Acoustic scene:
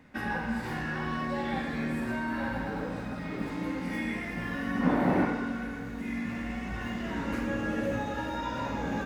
cafe